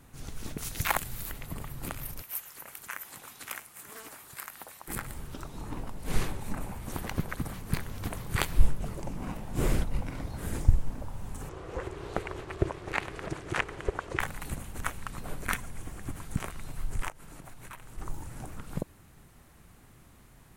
Horse Graze 1
Recording of a horse grazing a grass in a field
animal, chew, chewing, eat, eating, grass, graze, horse